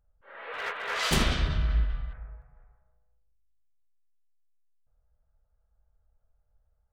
Skewer Slam is a combination of my knife sharpening sounds and metallic impacts/wobblers (some not yet uploaded here!) to create a sesnsation of something big, intense and lethal coming towards whoever it either find offensive or is ambulatory.
As a personal note; the distortion you hear is not because of clipping in the initial recording but because of the higher acoutistic resonance and limiters applied which will not sound like this when downloaded.